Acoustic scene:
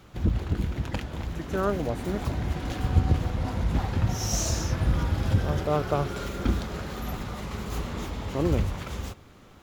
street